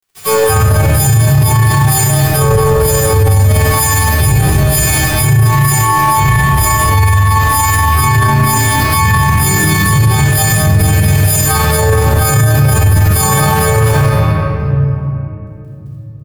Acoustic performance in Ableton Live
This is acoustic performace with Ableton live, where i using acoustic guitar, Double bass, tmbourine and shaker like percussion. Melodic and sentimental music, like bossa nova style.
tempo - 128 bpm.
Key - Em.
sound, instrumetal, percussion, music, Abletonlive, chords, song, solo, double-bass, cool, acoustic-guitar, echo, Jam, improvisation, bossanova, loop, beautiful